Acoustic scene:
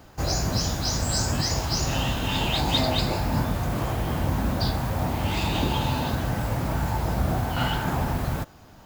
park